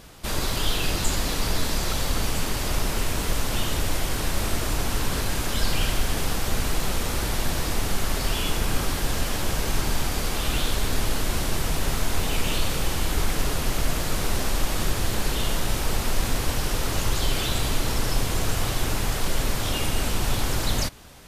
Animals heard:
Ovenbird, Red-eyed Vireo